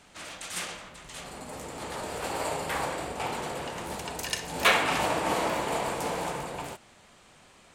metal shop hoist chains thick rattle pull on track back and forth
chains, hoist, metal, pull, rattle, shop, thick, track